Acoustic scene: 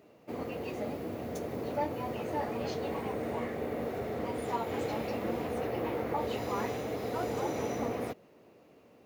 subway